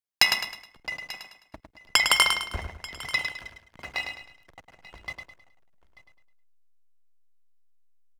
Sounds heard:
glass